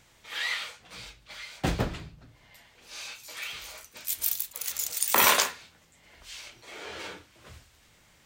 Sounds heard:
door open close, keychain